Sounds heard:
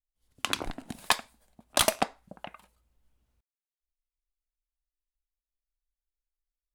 crushing